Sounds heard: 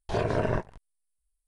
growling, dog, domestic animals and pets, animal